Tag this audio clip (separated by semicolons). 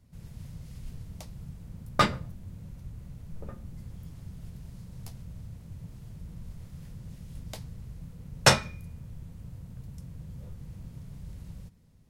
placing; pan; cooking; pot; chef; stove; kitchen; fire; cook